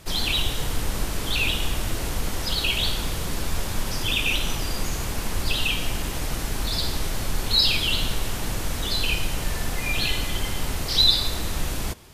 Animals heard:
Black-throated Green Warbler, Blue-headed Vireo, Hermit Thrush, Red-eyed Vireo